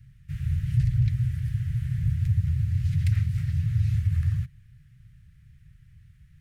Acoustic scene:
car